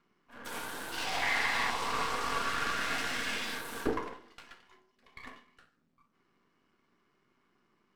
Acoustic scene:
restroom